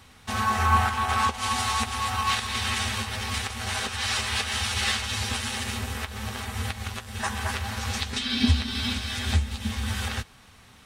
Single guitar chord fades out over a monolake-esq background. Background is spectrally processed record crackle, slight movement between channels. Sample ends with two drum hits.